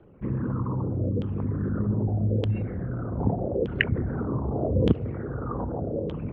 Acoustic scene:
residential area